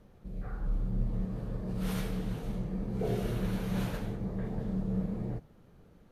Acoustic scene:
elevator